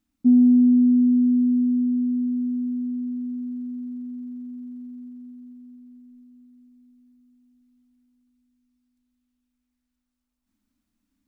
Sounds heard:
piano, keyboard (musical), musical instrument, music